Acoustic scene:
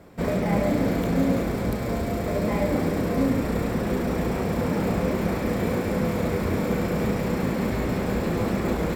subway